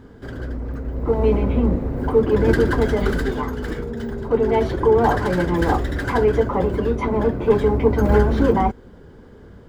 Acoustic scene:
bus